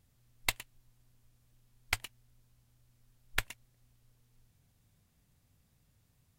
tapping keys on a computer keyboard
key, MTC500-M002-s14, computer